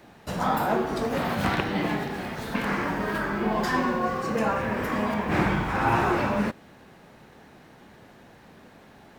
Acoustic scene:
crowded indoor